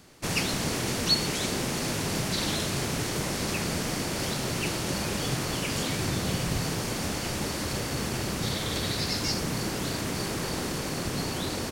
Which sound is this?
Ambiance in a forest in France, Gers.wind in the trees, many birds, distant frogs, distant streams.Recorded A/B with 2 cardioid microphones schoeps cmc6 through SQN4S mixer on a Fostex PD4.
ambiance, bird, country, day, forest, france, frogs, gers, tree, wind